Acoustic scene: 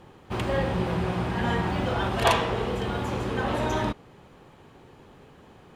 restaurant